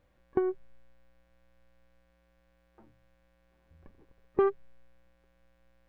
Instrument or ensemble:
electric guitar